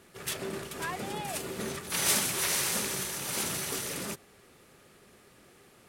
threshing machine
Stereo recording in a farm on iPhone SE with Zoom iQ5 and HandyRec. App.
Hong-Kong, threshing-machine, Rice, field-recording